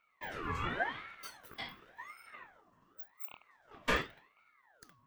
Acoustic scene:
elevator